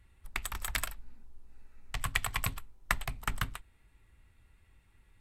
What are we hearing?
Typing on Apple pro keyboard